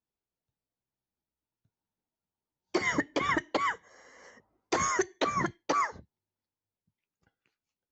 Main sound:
cough